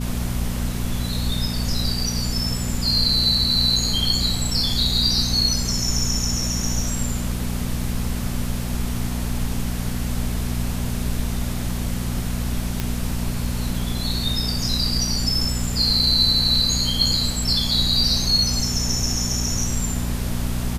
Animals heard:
Winter Wren